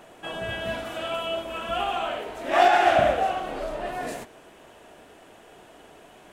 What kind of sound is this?
shouts and ambient noise at the Sanlucar de Barrameda market, in S Spain. PCM M10 with internal mics
ambiance, field-recording, spanish, voice, market